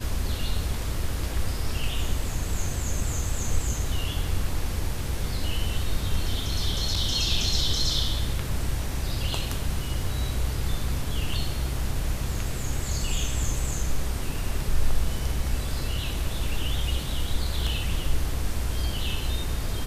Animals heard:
Black-and-white Warbler, Hermit Thrush, Ovenbird, Purple Finch, Red-eyed Vireo